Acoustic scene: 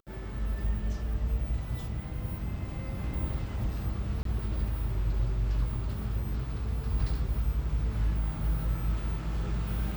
bus